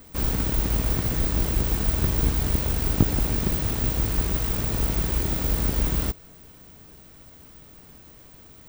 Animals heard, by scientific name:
Poecilimon propinquus